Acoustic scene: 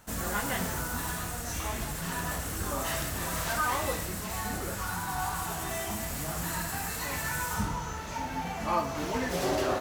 cafe